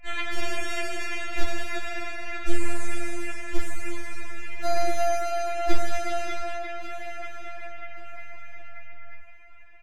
A loop of distorted stabs with some delay and reverb
processed, distortion